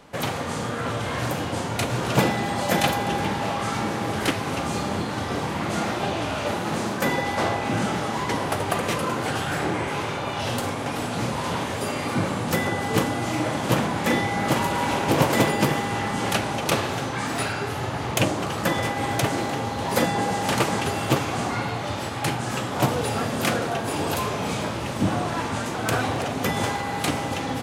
Recordings of vintage 1960-70s Pinball machines being played at the Silver Ball Museum, Asbury Park, New Jersey, Jersey Shore, USA
Sony PCM-D50